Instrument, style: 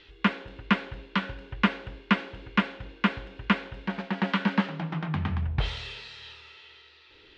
drum kit, punk